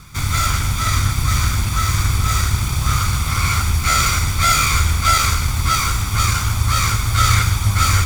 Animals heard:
American Crow